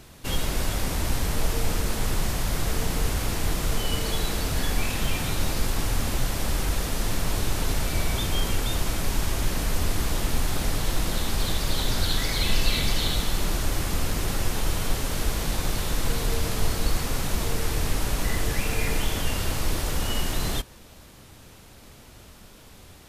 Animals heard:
Hermit Thrush, Ovenbird, Swainson's Thrush